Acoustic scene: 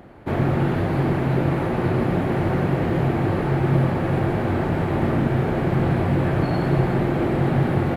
elevator